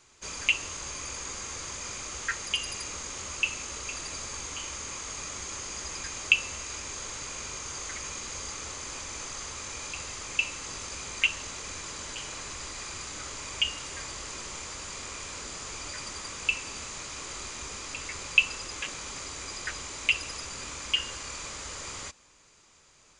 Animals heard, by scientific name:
Boana bischoffi, Sphaenorhynchus surdus